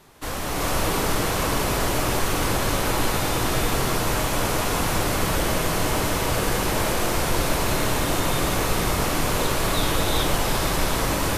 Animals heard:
Dusky Flycatcher, Fox Sparrow, Mountain Chickadee